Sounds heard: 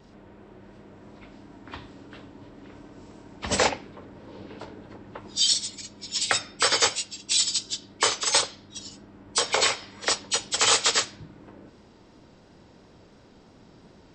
cutlery dishes, footsteps, wardrobe drawer open close